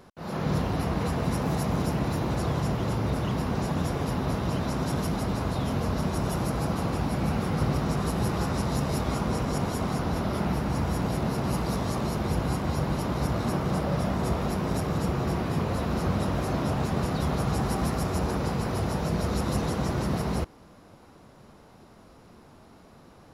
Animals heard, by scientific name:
Cryptotympana takasagona